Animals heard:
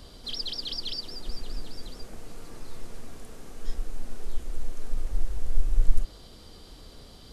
Hawaii Amakihi